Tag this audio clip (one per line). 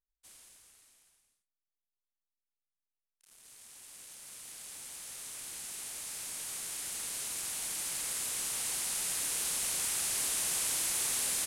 air
blowing